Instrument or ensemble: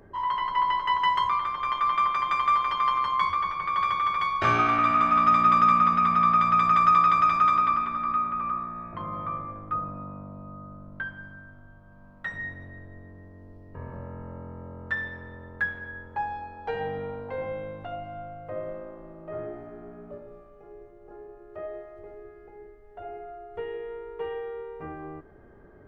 solo piano